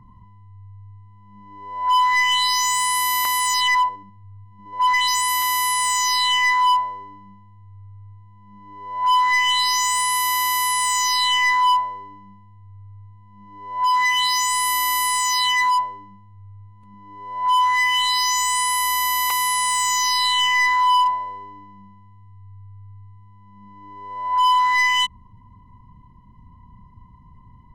Sweep Tone
Sounds a bit like your radio...
Made using Audacity, the tone was given various effects to make it was it is now.
Somewhat not the best, but it's something I created in 5 minutes. So it shows what little, or much you can do... You decide.